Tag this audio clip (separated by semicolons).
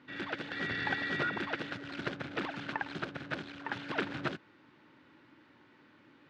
digital; glitch; random